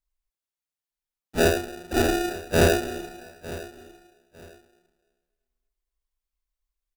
3 short hits with strings. Think this will be perfect in a scary movie a' la Hitchcock :) Made it in GarageBand for something called Victors Crypt.